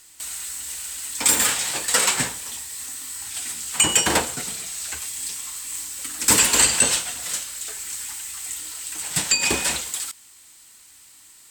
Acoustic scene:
kitchen